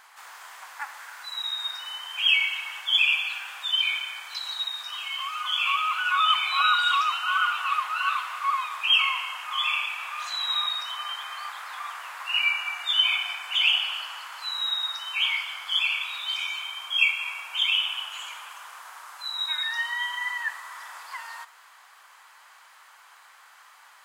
Birds recorded in Kitsilano, Vancouver
Used a nt4 to a sounddevices 722